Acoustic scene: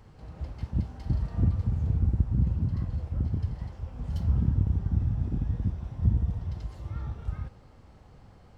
residential area